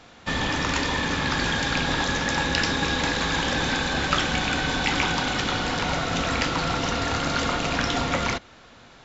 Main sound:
pump